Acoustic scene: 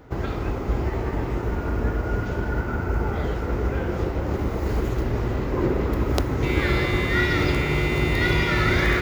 residential area